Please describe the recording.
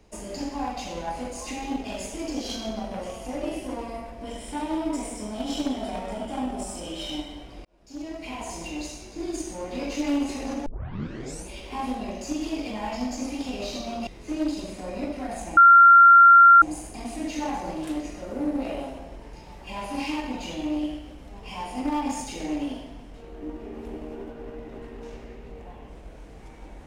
MachuPichu Station
The train station in Machu Picchu with an announcement and a traditional performer playing.
-Sputnik
Machu, Picchu, Performer, Train, Station, Announcement